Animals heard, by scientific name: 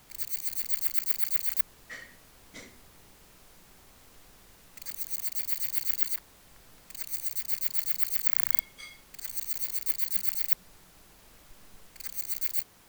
Parnassiana coracis